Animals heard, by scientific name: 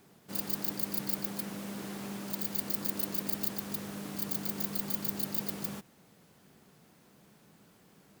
Vichetia oblongicollis